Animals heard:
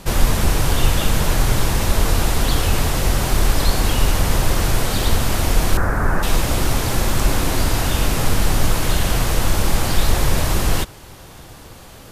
Red-eyed Vireo